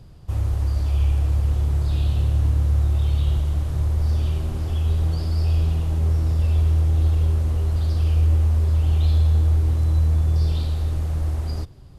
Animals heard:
Red-eyed Vireo